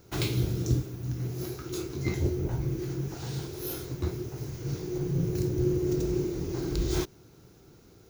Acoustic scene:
elevator